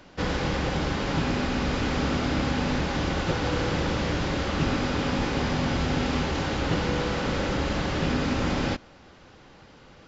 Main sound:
slide rail